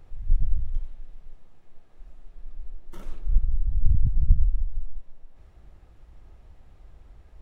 Atmospheric building outside
Building Rode Outdoors